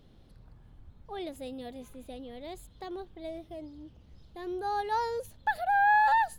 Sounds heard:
child speech and kid speaking, speech, human voice